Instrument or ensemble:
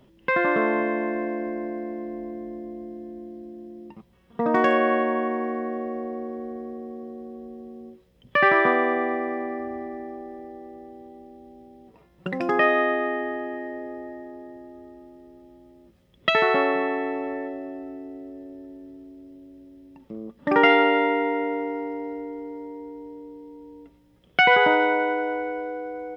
electric guitar